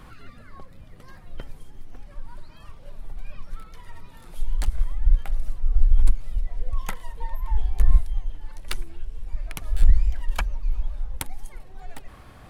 Sonido de una personas cruzando un pasa manos